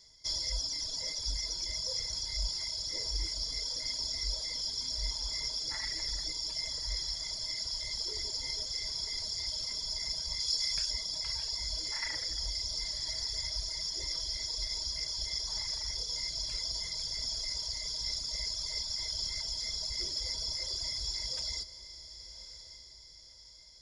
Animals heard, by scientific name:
Boana albopunctata